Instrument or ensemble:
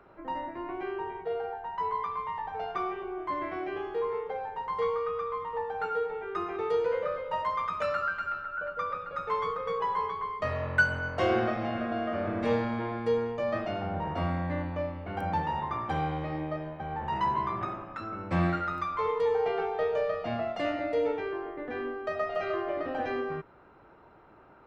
solo piano